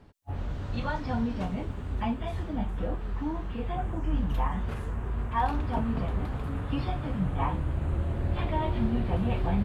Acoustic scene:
bus